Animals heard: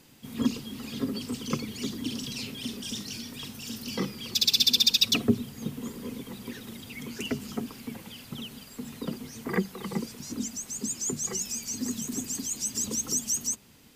Mariqua Sunbird, Red-cheeked Cordonbleu, White-browed Sparrow-Weaver